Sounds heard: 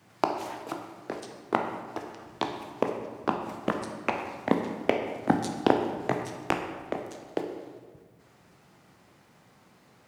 run